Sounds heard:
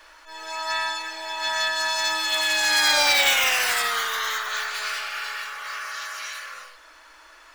vehicle